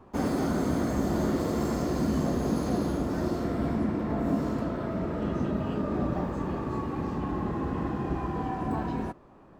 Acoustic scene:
subway